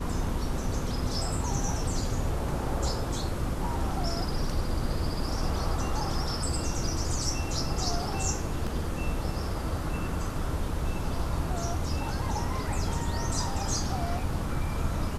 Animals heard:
Rufous-capped Warbler, Tropical Kingbird